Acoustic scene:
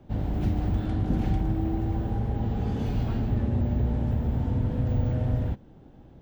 bus